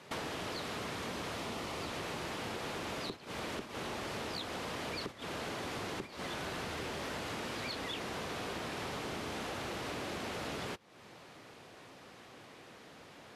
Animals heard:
Eurasian Skylark